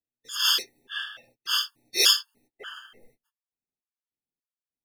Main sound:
sniff